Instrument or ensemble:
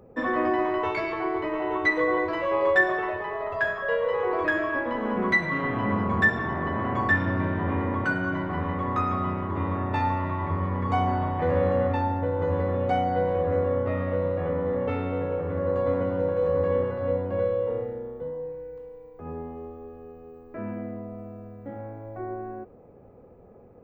solo piano